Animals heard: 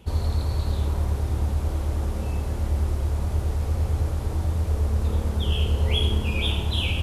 Red-winged Blackbird, Scarlet Tanager